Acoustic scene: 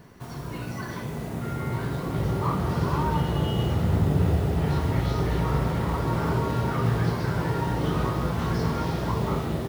elevator